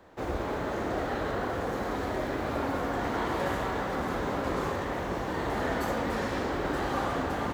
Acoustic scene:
crowded indoor